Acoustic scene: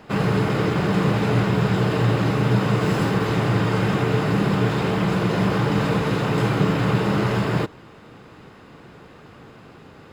elevator